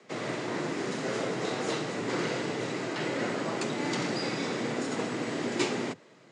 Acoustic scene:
restaurant